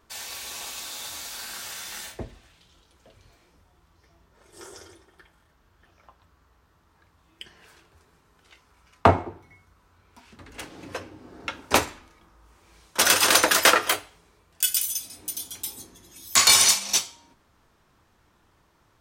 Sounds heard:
cutlery dishes, running water, wardrobe drawer open close